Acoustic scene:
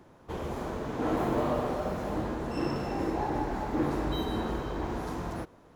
subway station